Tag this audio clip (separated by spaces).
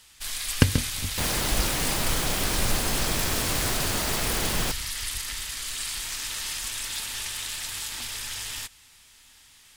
lids frying gurgling cooking process